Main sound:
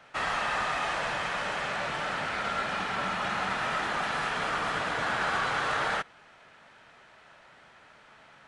train